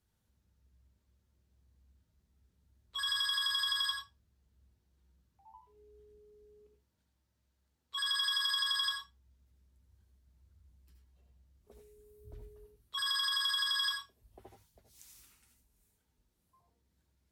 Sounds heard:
phone ringing